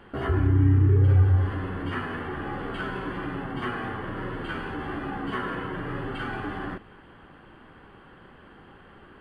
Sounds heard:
mechanisms